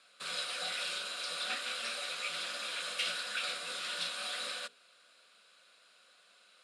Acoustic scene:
restroom